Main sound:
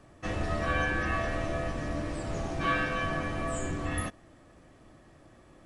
bell